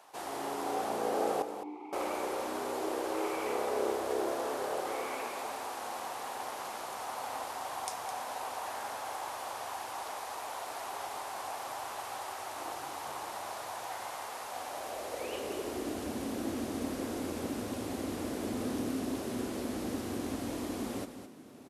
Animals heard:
Great Crested Flycatcher